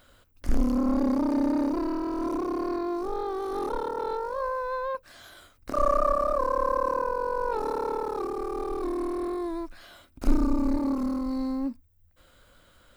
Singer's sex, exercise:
female, scales